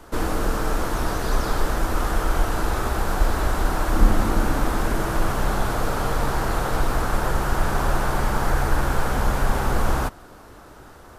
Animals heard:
Chestnut-sided Warbler